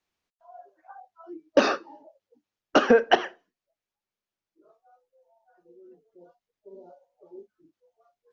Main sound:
cough